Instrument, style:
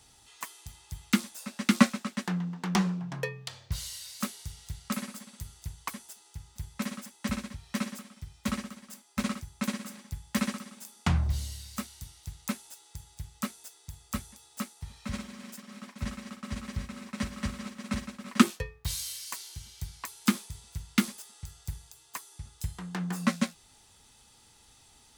drum kit, latin